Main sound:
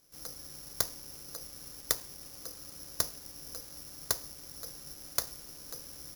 valve